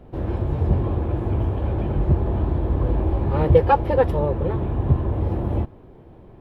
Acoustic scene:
car